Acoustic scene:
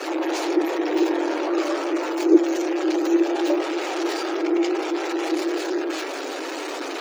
residential area